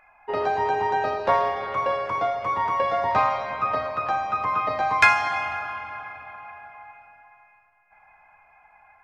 Repose Lost Melody
Lost melody of an old trance track. Very spacey and lots of reverb.
[BPM: ]
[Key: ]
Repose, Ethereal, Chords, Melody, Lost, Loop, Music, Arp, Electronica, Piano, Reverb, Dance, Trance, Lead, Spacey, Space, Atmosphere